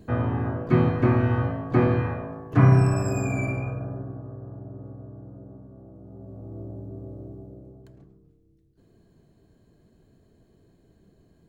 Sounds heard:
piano, keyboard (musical), musical instrument, music